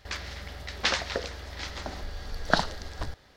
ducttapenoise rub
The sound of two rolls of duct tape being rubbed against each other,
with the sound of computer cooling fans in the background. Two "beats",
without any real measure, with some sound related to the plastic
packaging the rolls of duct tape. This sound is similar to the sound of
a sheet of paper hitting something.